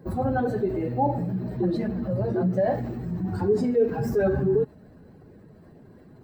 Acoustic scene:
cafe